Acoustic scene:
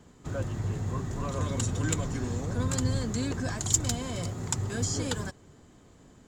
car